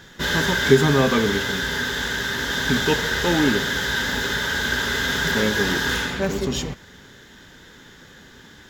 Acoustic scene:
cafe